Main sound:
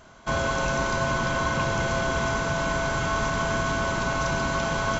pump